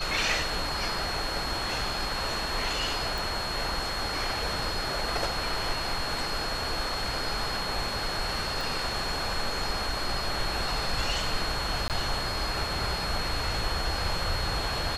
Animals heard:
Crimson-fronted Parakeet, Rufous-capped Warbler